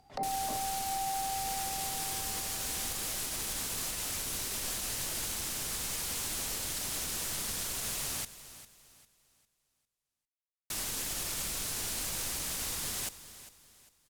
Door Bell 01
bell, doors